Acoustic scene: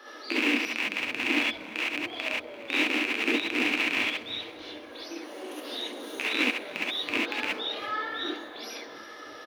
residential area